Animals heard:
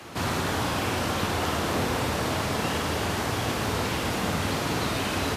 Red-eyed Vireo